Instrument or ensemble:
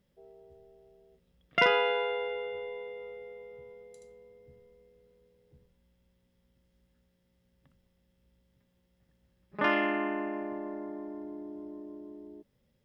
electric guitar